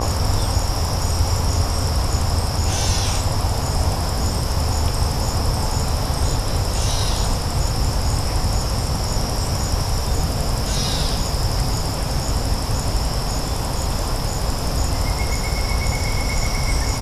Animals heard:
Gray Catbird, Pileated Woodpecker